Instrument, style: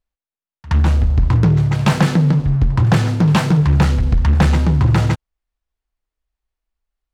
drum kit, pop